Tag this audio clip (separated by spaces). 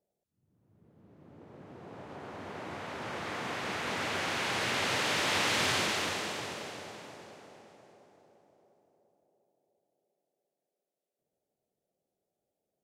buildup noise